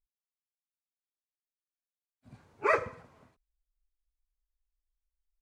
Dog barks once
Barks, Czech, Dog, Outdoor, Panska